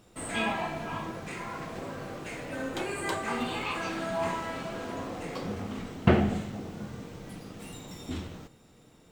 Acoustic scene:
elevator